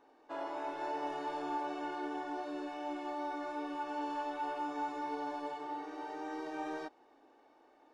Era of Space
A Main Menu theme I created for my Space Game. It alternates between quiet strings and loud ones and adds some choirs here and there. Hope you enjoy!